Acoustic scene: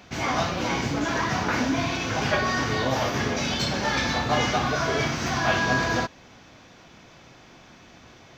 crowded indoor